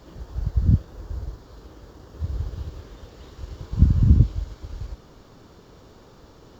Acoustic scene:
park